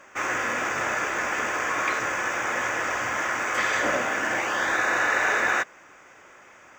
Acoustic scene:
subway